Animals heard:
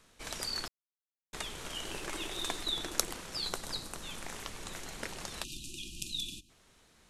Apapane, Hawaii Amakihi